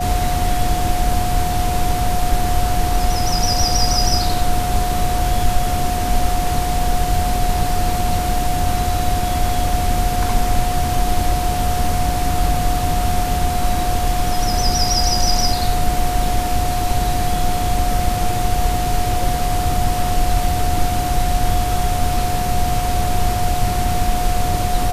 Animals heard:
Black-capped Chickadee, Yellow-rumped Warbler